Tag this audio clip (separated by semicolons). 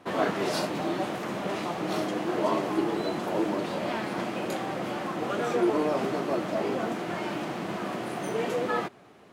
mtr; railway; subway